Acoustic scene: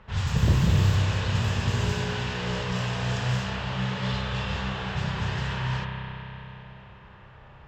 residential area